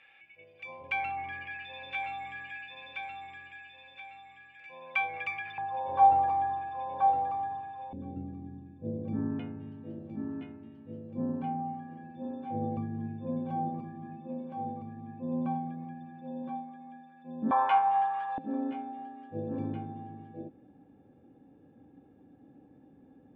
Doppler Bells
This is ERH's Bell CBN 163514 on four tracks layered and staggered for echoes, a touch of Doppler, a little syncopation and a touch of weirdness.
fi, science, space, dysrhythmic, Doppler, effect, weird